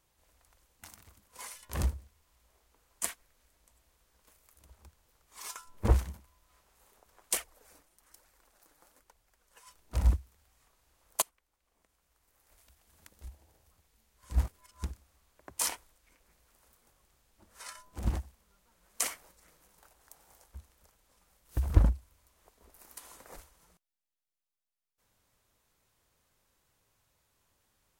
Digging a Hole and Shovelling Soil/Dirt 2
Another recording of me filling a hole with soil.
Sound of spade picking up soil and then the soil falling to the bottom of the hole.
dig, digging, digging-a-hole, dirt, earth, ground, hole, planting, soil, spade